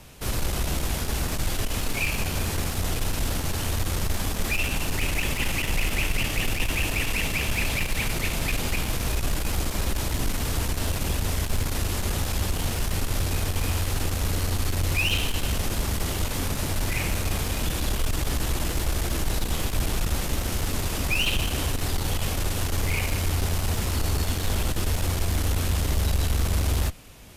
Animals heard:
Black-throated Green Warbler, Great Crested Flycatcher